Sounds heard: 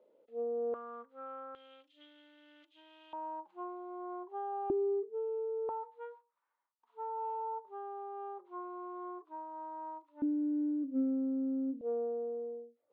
wind instrument and woodwind instrument, musical instrument, music